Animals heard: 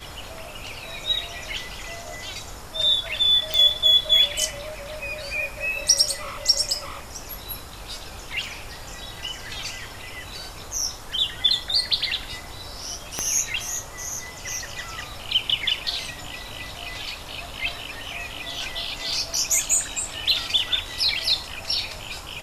Sulphur-breasted Bushshrike